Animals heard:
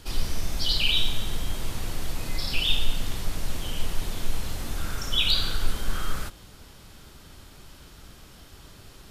American Crow, Black-throated Blue Warbler, Red-eyed Vireo